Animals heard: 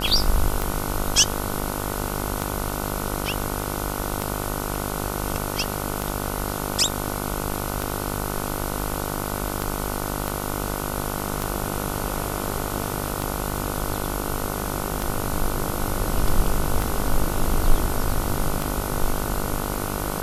Hawaii Amakihi